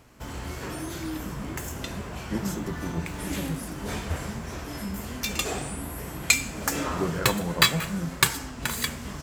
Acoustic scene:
restaurant